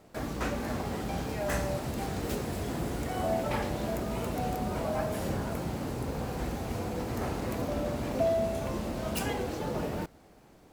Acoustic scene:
restaurant